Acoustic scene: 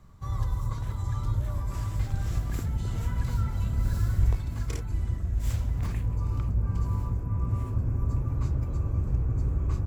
car